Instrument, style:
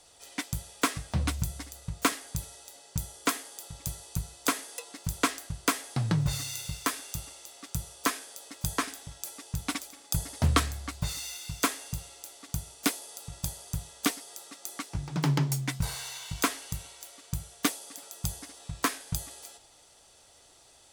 drum kit, funk